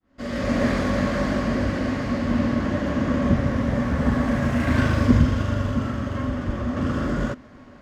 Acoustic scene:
street